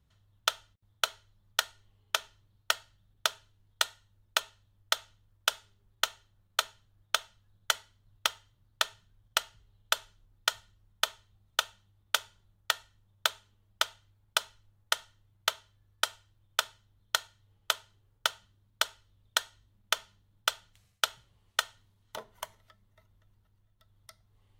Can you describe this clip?
A Wittner Taktell Piccolo metronome playing at 108 BPM
Recorded in mono with an AKG 414, Fredenstein mic amp, RME Fireface interface into Pro Tools. Timing corrected.
Wittner, 108, clockwork